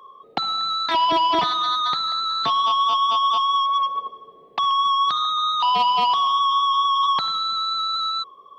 melody dist guitarish 114bpm
synth melody through a guitar gt6 multi fx